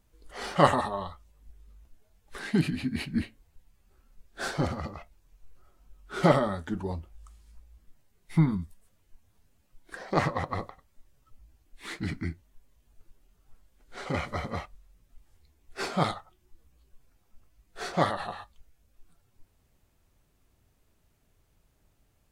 Voice Request #2b - Laughing (Low)
laughing, low, male, request